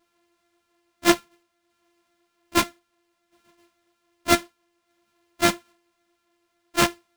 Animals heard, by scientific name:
Eupholidoptera megastyla